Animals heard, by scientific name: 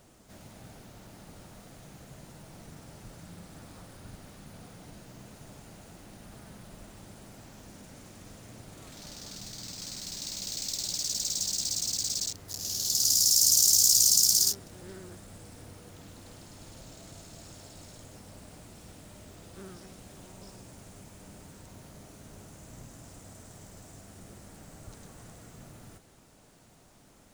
Chorthippus biguttulus